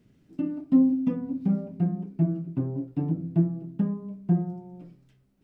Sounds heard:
bowed string instrument, musical instrument, music